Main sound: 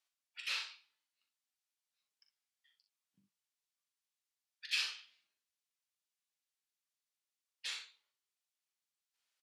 sneeze